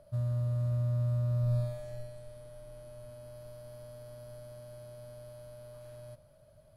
Hair Clippers 2
Hair Clippers Buzzers Trimmers in a Barbershop
Close, barbershop, Clippers, Hair, a, Range